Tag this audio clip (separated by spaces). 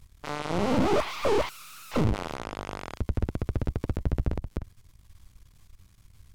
noise lofi atari